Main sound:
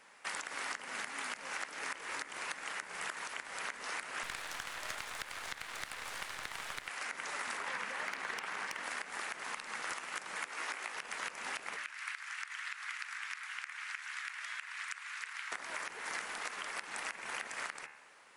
clapping